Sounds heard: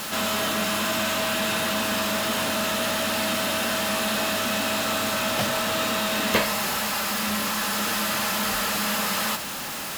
vacuum cleaner